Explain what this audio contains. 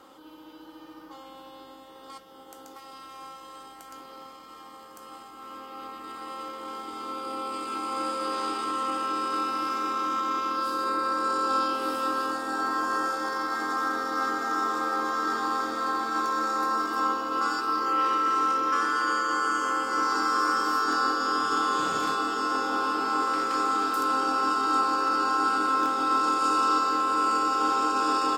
Sirens sound
The sirens of the in the port of Geneva to announce the raising of the last part of the span of the new bridge Ponte Morondi 28 of April 2020
siren, civil, warning